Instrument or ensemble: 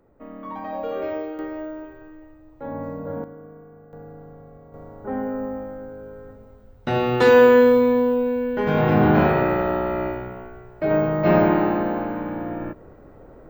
solo piano